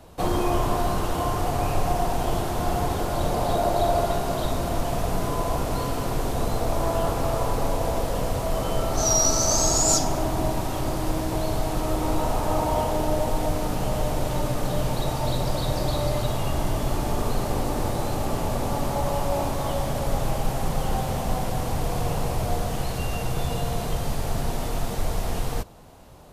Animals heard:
Barred Owl, Hermit Thrush, Ovenbird, Scarlet Tanager